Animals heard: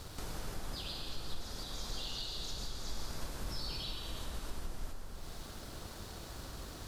Ovenbird, Red-eyed Vireo